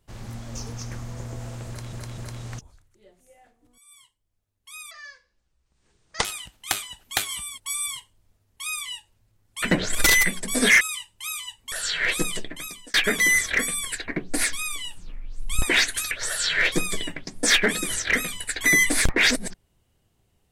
SonicPostcard HD Ben&Xan
Here is Ben & Xan's composition. It is also a almost a combination of an abstract piece of sound art and the a sonic postcard concept. I think they have used some of their mySounds in here which was not the idea, but regardless, it is a really interesting mix of sounds, some of which have had effects put on them and others which don't. Have a listen and see what you think. Can you identify the sounds?
Ben, humprhy-davy, UK